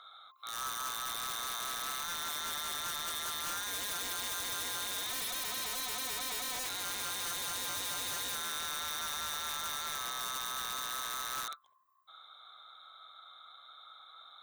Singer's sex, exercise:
male, arpeggios